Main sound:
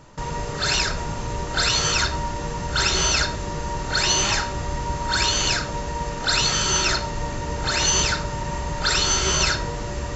slide rail